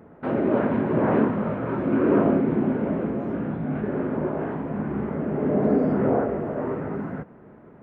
F18 Banking Overhead
F18 jet fighter banking overhead. Heard it coming and ran outside waving microphones in the air scaring neighbours :) Recording chain: Rode NT4 (stereo mic) - Sound Devices Mix Pre (mic preamplifier) - Edirol R-09 (field recorder).
aeroplane, aircraft, airplane, f18, jet-engine, jet-fighter, plane, woosh